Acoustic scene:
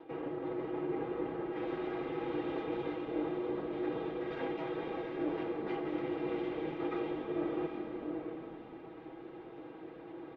subway